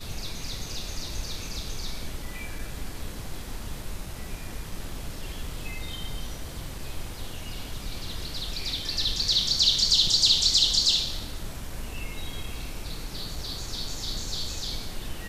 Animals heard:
American Robin, Ovenbird, Wood Thrush